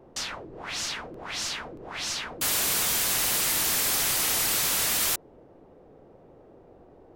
MINISCALCO Selena 2018 2019 SpatialInterferences
For this sound, I wanted to recreate a spatial effect, such as interference with a UFO or aliens. It is divided into two parts: a communication part and an « interruption » part. So I just generated a white noise with an amplitude of 0.5 and I added a WahWah effect. Finally, for the second part of the interference, I generated the same white sound that was used for the first party, but I added no effect.
Description - Typologie de Schaeffer
Masse : Son cannelé
Timbre: Brillant
Grain : Son rugueux
Allure : Vibrato
Dynamique : début du son assez violent, son graduel pendant toute la première partie , puis deuxième partie plus abrupte
Profil mélodique: Variation scalaire
Profil de masse : le son comporte plusieurs hauteurs. Certaines se forment une répétition de quelques secondes puis dans la seconde partie du son, il n’y a qu’une seule hauteur linéaire.
spatial, alien, space, ship, UFO, communication